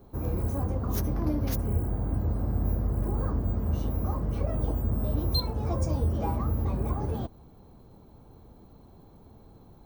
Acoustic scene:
bus